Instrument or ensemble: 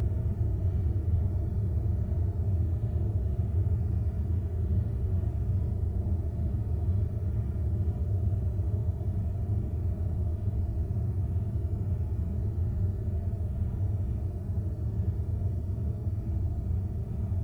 grand piano